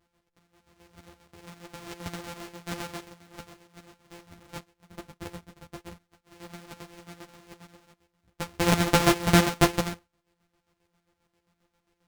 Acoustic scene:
kitchen